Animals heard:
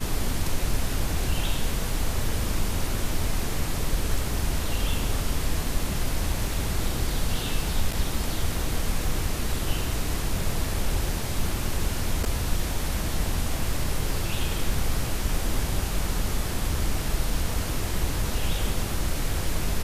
Ovenbird, Red-eyed Vireo